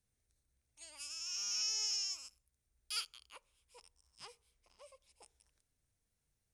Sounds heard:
crying and sobbing, human voice